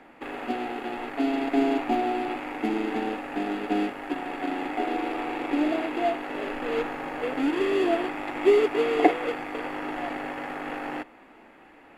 Recoding of an old Amstrad tape recorder playing a broken tape, strange guitar and talking can be herd from tape, very low quality.